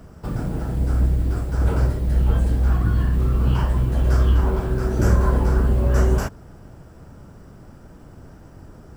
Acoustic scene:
elevator